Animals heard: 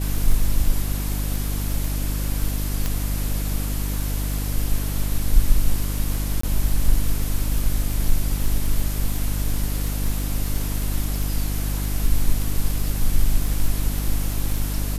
Rock Wren